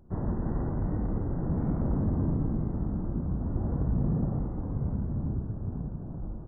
A far away rocket launching, softly.
Recorded with a Zoom H2. Edited with Audacity.
Plaintext:
HTML:
launch, flight, launching, craft, space, rocket, weapon, missile